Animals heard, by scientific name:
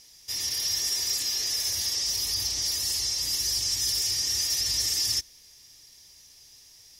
Thopha saccata